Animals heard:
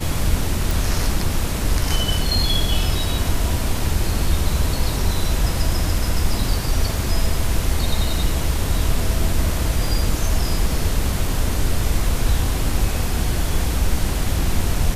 Hermit Thrush, Winter Wren